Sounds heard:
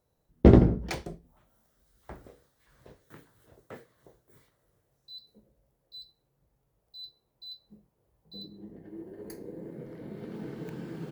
door open close, footsteps, microwave